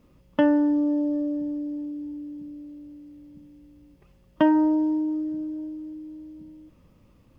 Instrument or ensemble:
electric guitar